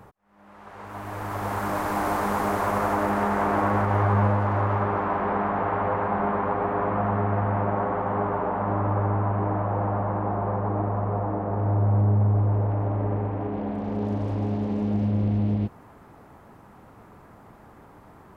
After the bombing
sound of nightmare and horror
War, Ambient, Atmosphere, Nightmare, Horror, Drone, Movie